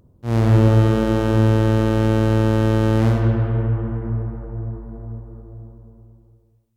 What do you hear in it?
Ship Horn Distant
This is a sound I made in Audacity. I just used a Sawtooth tone and just changed the pitches at the beginning and end. Added some reverb and bass.
sea, ship, horn